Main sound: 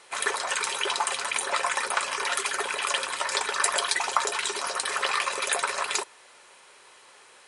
stream or river